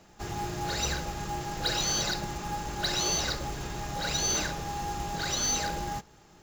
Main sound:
slide rail